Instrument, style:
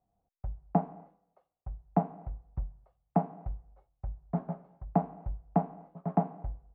drum kit, rock